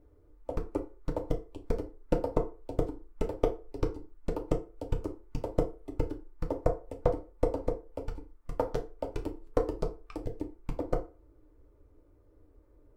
SFX - Horse - Trot
Sound of trotting horse made with cups on soft pad in old-fashioned radio show style